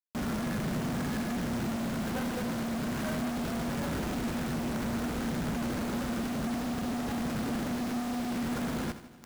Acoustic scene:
subway